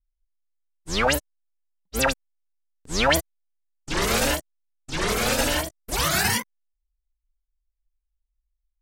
Weird sliding positive user interface sounds.
Generated in SuperTron 2.6 and then time/shift pitched in Audacity.
Plaintext:
HTML: